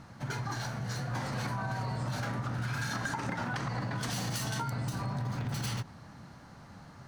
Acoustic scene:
restaurant